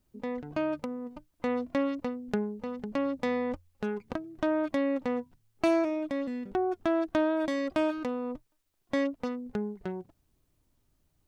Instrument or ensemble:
acoustic guitar